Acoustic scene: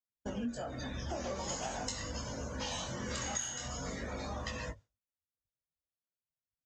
restaurant